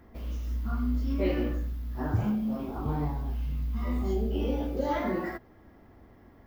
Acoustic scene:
crowded indoor